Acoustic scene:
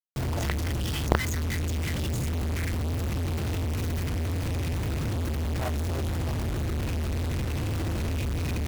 car